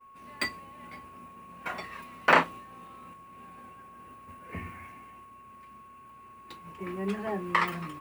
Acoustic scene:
restaurant